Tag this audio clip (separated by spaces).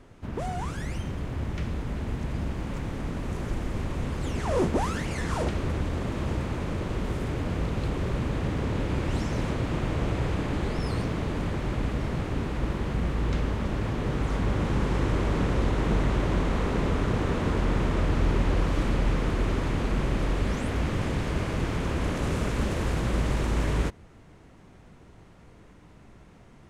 trees squeal wood creak squeak tree field-recording